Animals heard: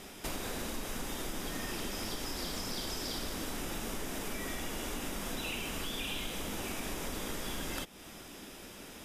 Hermit Thrush, Ovenbird, Red-eyed Vireo